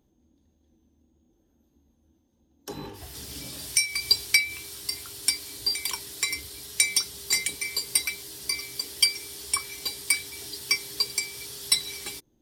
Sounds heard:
coffee machine, cutlery dishes, running water